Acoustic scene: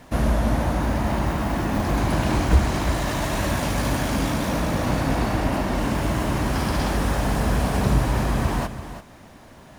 street